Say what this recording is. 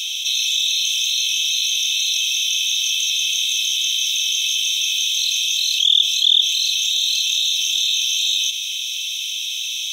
Crickets Close and Distant Night
Field recording of crickets calling at night with close and distant perspectives
ambience, crickets, field-recording, forest, high-frequency, insects, jungle, nature, night, stereo